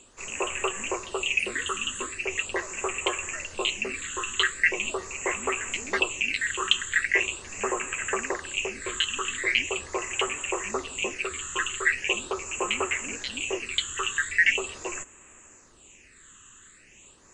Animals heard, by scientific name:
Boana bischoffi, Boana faber, Leptodactylus latrans, Sphaenorhynchus surdus